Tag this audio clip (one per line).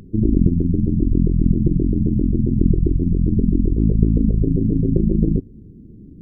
movie
halloween
ghost
insane
scary
horror
fear
theme
video-game
strange
killer
psycho
creepy